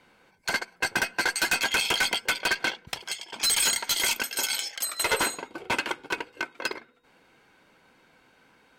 Sounds For Earthquakes - Spoon Cup Plate
I'm shaking a plate, cup and spoon. Recorded with Edirol R-1 & Sennheiser ME66.